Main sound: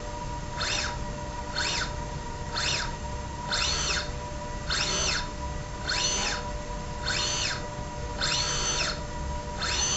slide rail